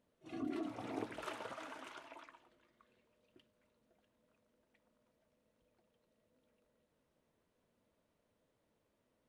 Mono recording of water falling from an opened tap into the sink. See the others in the sample pack for pitch-processed.
pitched, sink, slow, strange, water